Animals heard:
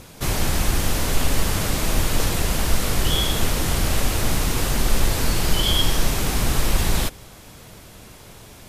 Black-throated Blue Warbler, Ovenbird, Veery